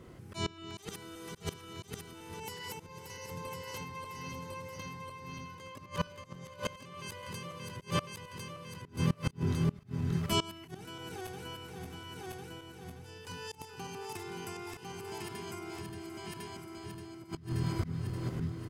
Spanishy Guitar Thing
I own a guitar which is a sort of cross between a classical and an acoustic.
I'm playing a simple Emaj to Fmaj accompaniment and noodling over the top trying to sound vaguely Spanish.
Recorded mono with a Rode NT5 condenser microphone.